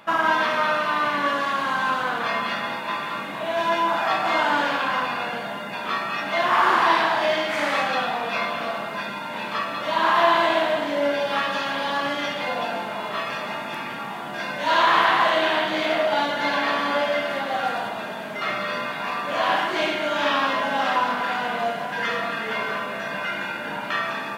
20071202.noise.and.fury
Shouting in sample 20071202.walking.shadow (with pan and volume modified) mixed with joyful pealing church bells. I did so because, well... cries triggered my thinking:
'... recorded time,
And all our yesterdays have lighted fools
The way to dusty death. Out, out, brief candle!
Life's but a walking shadow, a poor player
That struts and frets his hour upon the stage
And then is heard no more: it is a tale
Told by an idiot, full of sound and fury,
Signifying nothing